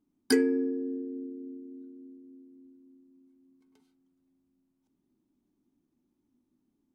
Totally awesome Kalimba, recorded close range with the xy on a Sony D50. Tuning is something strange, but sounds pretty great.